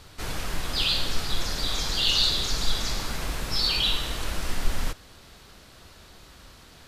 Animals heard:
Ovenbird, Red-eyed Vireo